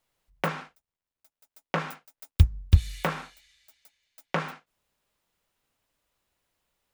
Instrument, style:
drum kit, hiphop